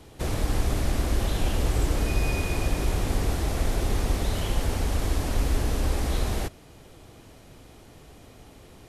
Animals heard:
Blue Jay, Red-eyed Vireo